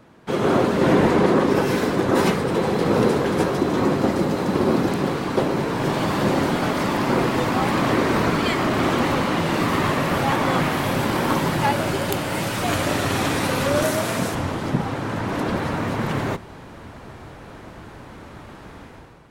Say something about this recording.
Rollings stairs on Paris Metro
metro, Paris, rolling-stairs